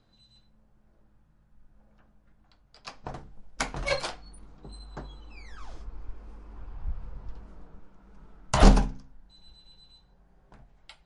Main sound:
alarm